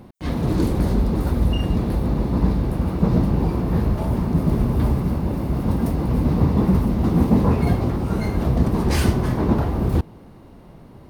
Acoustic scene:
subway